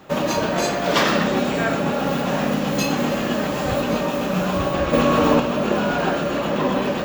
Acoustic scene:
cafe